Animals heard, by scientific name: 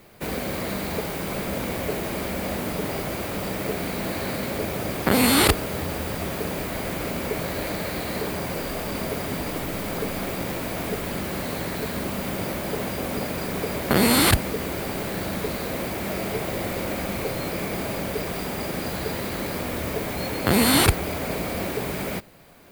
Poecilimon lodosi